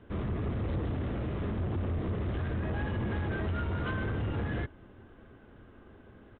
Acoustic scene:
subway